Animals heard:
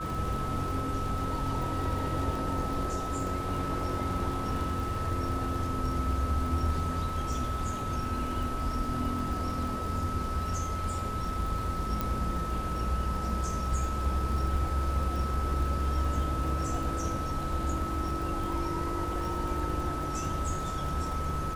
Rufous-capped Warbler